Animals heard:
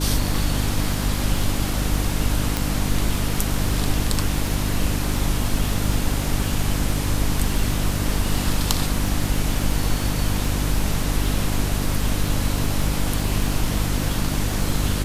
Black-throated Blue Warbler, Black-throated Green Warbler, Red-eyed Vireo